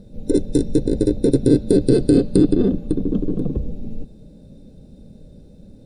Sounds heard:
squeak